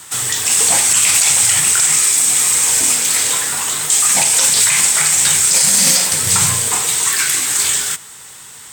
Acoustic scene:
restroom